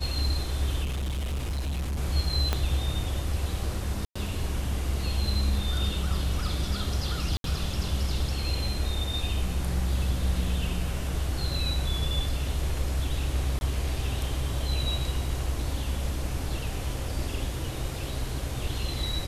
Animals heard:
American Crow, Black-capped Chickadee, Ovenbird, Red-eyed Vireo